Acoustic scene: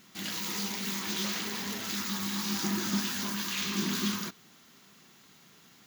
restroom